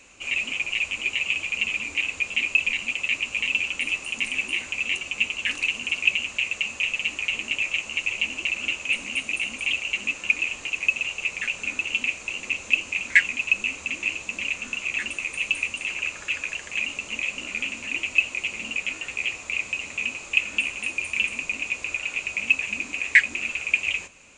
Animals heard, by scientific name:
Boana bischoffi, Leptodactylus latrans, Sphaenorhynchus surdus